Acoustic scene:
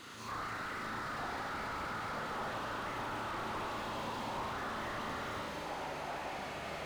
restroom